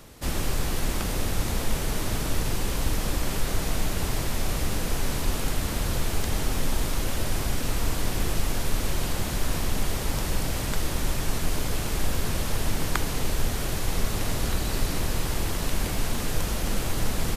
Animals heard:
Yellow-rumped Warbler